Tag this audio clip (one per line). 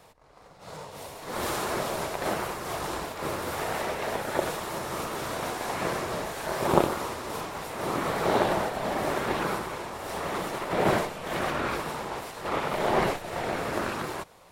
gravel
sliding